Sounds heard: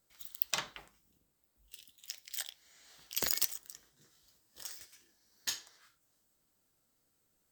door open close, keychain